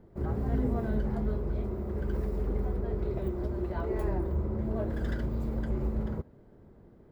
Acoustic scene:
bus